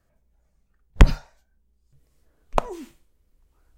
These are two examples of being punched and making a sort of "oof" noise when the air gets knocked out of you.